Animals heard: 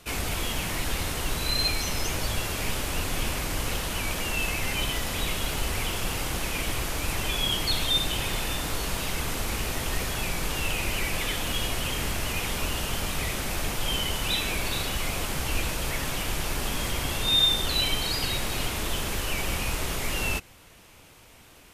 American Robin, Hermit Thrush